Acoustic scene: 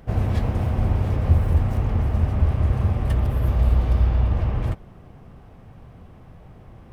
car